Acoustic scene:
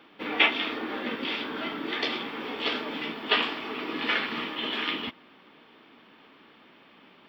park